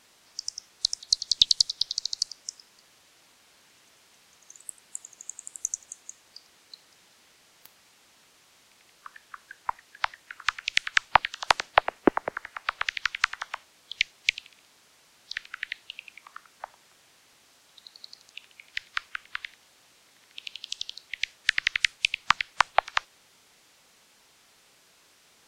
Bats in East Finchley